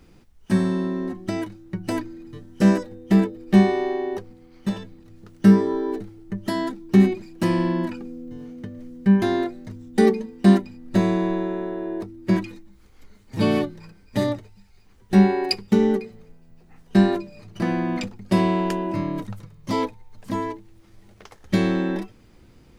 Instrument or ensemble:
acoustic guitar